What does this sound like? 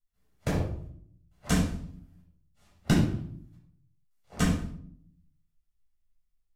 This is a sound of realistic punches created with very naughty wet beaten celery
fight, punch, realistic